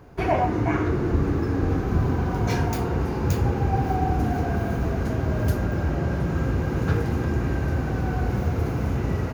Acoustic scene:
subway